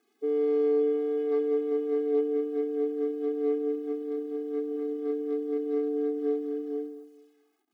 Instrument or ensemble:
tenor saxophone